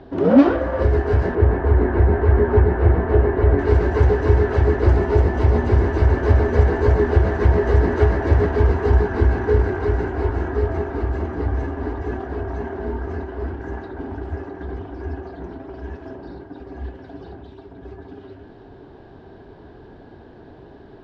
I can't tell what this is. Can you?
On and of air hammer ntg 3
Turning on and of an air hammer getting some cool mechanical sounds.